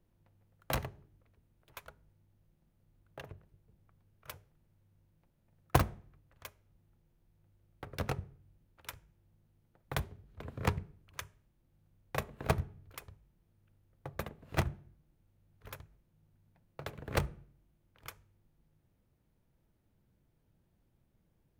Telephone hang off in different ways
hang-off, phone, telephone